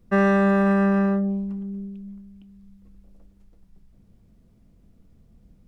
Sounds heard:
bowed string instrument, musical instrument, music